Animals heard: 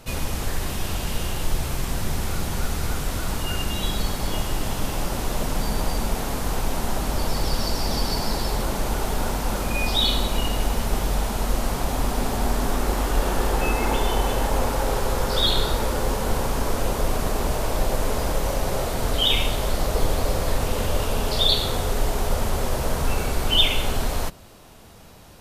American Crow, Black-throated Green Warbler, Blue-headed Vireo, Common Yellowthroat, Hermit Thrush, Red-winged Blackbird, Yellow-rumped Warbler